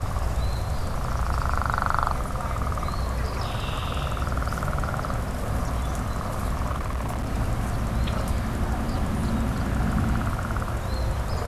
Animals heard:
Eastern Phoebe, Red-winged Blackbird